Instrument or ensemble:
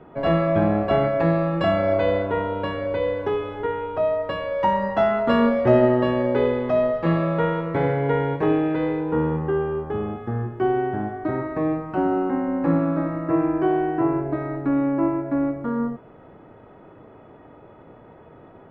solo piano